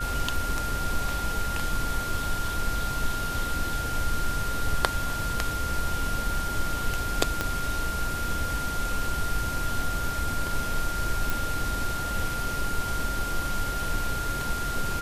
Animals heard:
Ovenbird